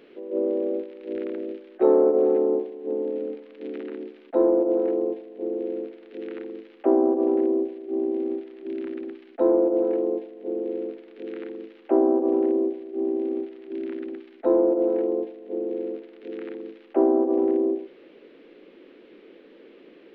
Lofi Vinyl E-Piano Loop 95 BPM
Epiano, lo-fi, pack, sample